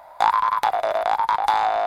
Vargan PTD loop 003
Vargan -> Oktava MKE-15 -> PERATRONIKA MAB-2013 -> Echo MIA midi.The timbre of the tool is lowered.
khomus, vargan